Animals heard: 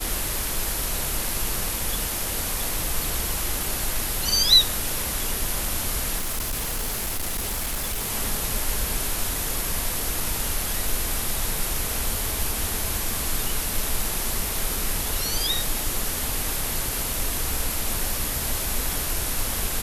Hawaii Amakihi